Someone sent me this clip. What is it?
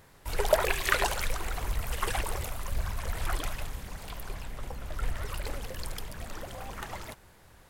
Guaíba River - Brazil
Sounds recorded at the edge of Guaíba River, Porto Alegre (Brazil). It's a very calm river, so the sound is quiet, although you can hear some people speaking and taking a swim in the background.